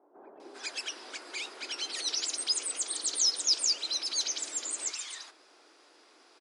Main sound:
shout